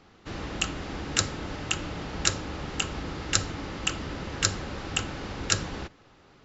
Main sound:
valve